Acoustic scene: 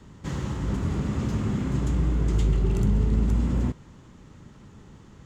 bus